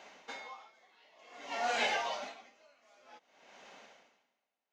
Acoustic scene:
restaurant